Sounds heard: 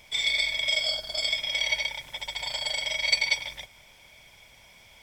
coin (dropping), domestic sounds and home sounds